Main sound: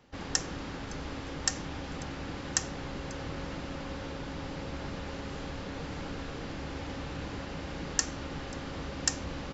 valve